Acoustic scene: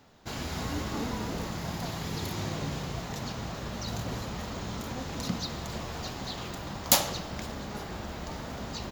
residential area